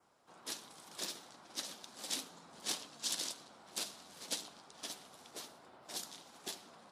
Walking on railroad ballast
Recorded 7-15-2013 at railroad tunnel beneath I-85 in Atlanta, GA, near Armour and Monroe drive.
feet, ballast, walking, railroad